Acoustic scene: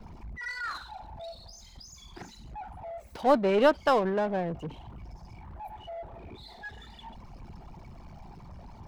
park